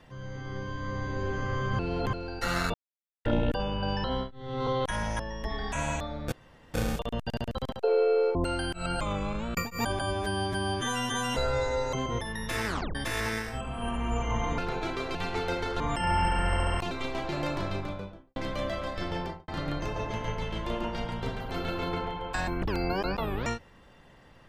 We Wish You a Merry Christmas Remix